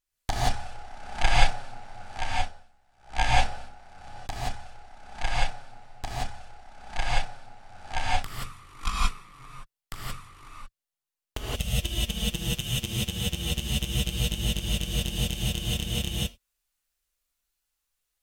Various repetitive engine thrums and scientific glitches.